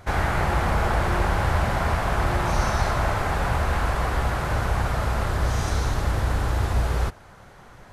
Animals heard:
Gray Catbird